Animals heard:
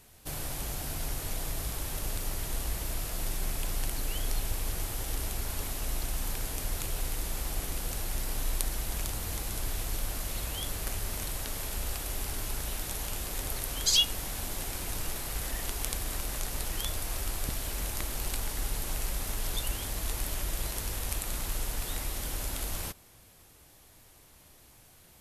Hawaii Amakihi, House Finch